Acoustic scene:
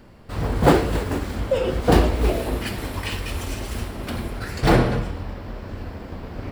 elevator